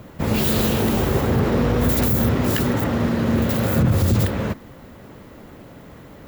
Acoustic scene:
residential area